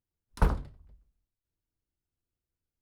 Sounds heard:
slam, wood, door, domestic sounds and home sounds